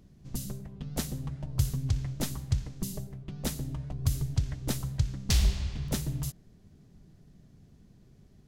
Unpretentious Reveal
This is a minimalistic unpretentious promo track made with technology, corporate life and vehicles in mind. For the alternative version without drums click here
ambient, business, chill, chillout, corporate, documentary, downtempo, drama, electronic, music, presentation, promo, soundtrack, synthesizer, trailer, tv